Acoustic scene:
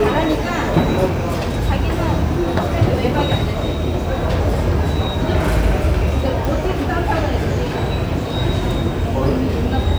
subway station